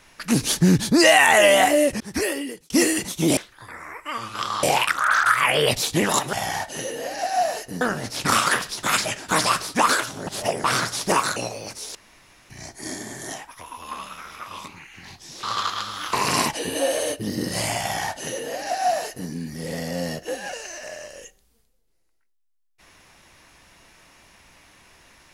A raging infected sees humans and chases them while screaming.
Mater Morrigan Films 2018
terrifying, thrill, creepy, hunter, human-chase, nightmare, run-for-your-life, suspense, spooky, killer, terror, horror, I-Am-Leyend, 28-Days-Later, freak, World-War-Z, scary, fear, The-Last-Man-on-Earth, Left-4-Dead, monsters, persecution, infected, zombies, insane, The-Walking-Dead, sinister, Omega-Man